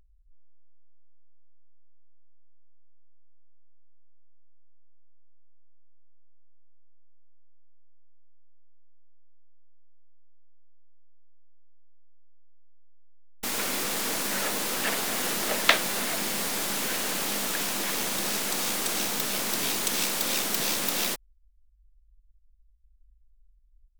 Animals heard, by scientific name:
Chorthippus mollis